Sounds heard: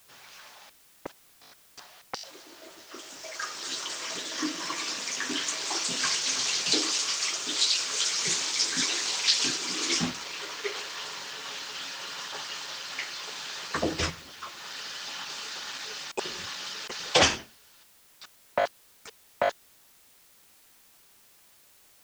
toilet flushing